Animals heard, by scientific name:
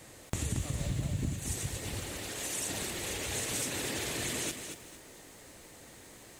Aleeta curvicosta